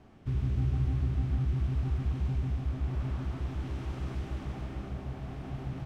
Airship Drone
I've mixed and edited a few sounds of wind from this website, as well as some of my own creation, to simulate the sound of an airship in flight.
Referenced tracks include:
Anton- Wind1
Glaneur-de-Sons_Vent-Wind-1
InspectorJ- Wind-Synthesized-A
Hope this is helpful for whatever you use it in!
atmosphere, engine, ambience, noise, white, wind, drone, sci-fi, flying, air